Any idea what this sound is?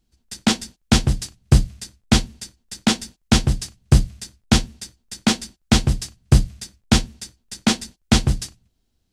all purpose groove 100bpm
A four bar drum loop with a funky swing. Created in Reason 1 (!) using the abstract kit.
drums, funk, loop, natural, reverb